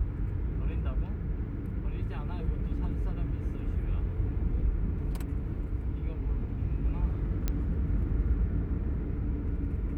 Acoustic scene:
car